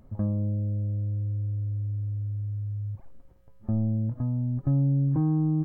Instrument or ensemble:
electric guitar